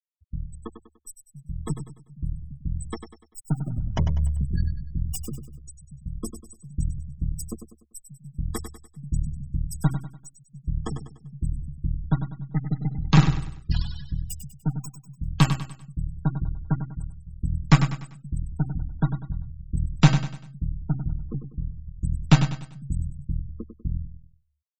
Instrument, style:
drum kit, funk